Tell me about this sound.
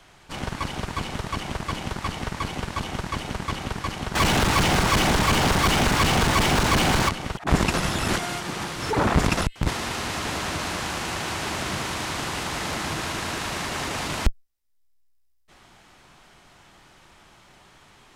long radar glitch hiss
Casio CA110 circuit bent and fed into mic input on Mac. Trimmed with Audacity. No effects.
Table, Hooter, Bent, Casio, Circuit